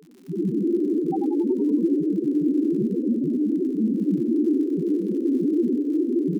noise collection
the sound of Amsterdam central station
noise, echo, blowing